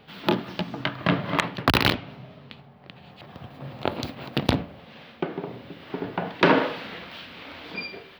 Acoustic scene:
elevator